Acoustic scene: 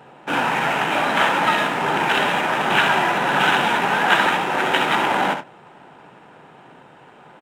park